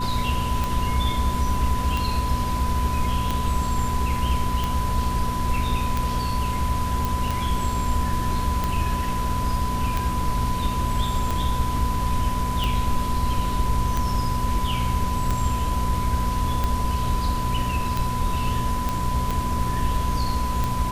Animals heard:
Hermit Thrush, Red-eyed Vireo